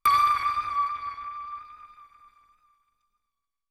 SONAR PING PONG D
The ping-pong ball sample was then manipulated and stretched in Melodyne giving a sound not dissimilar to a submarine's SONAR or ASDIC "ping". Final editing and interpolation of some notes was carried out in Cool Edit Pro.
250, asdic, atm, audio, ball, game, manipulated, media, melodic, melodyne, microphone, millennia, note, notes, percussive, ping, pong, preamp, processed, sample, scale, sonar, sport, table, technica, tennis, tuned